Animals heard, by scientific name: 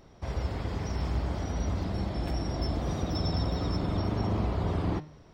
Xenogryllus marmoratus